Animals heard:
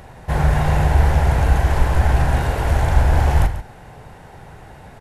unidentified bird